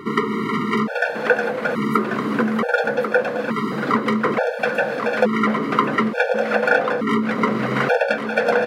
Raindrops on window sill 5 (close)
raindrops, weather, dripping, nature, ambience, windowsill, raining, drip, drops, droplets, wet, water, Rain